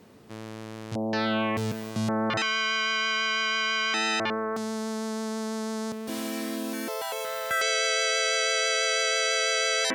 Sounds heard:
keyboard (musical), musical instrument, music